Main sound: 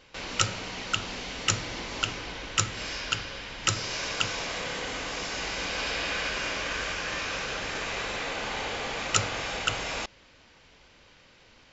valve